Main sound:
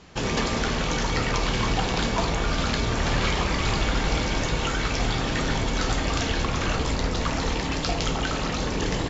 pump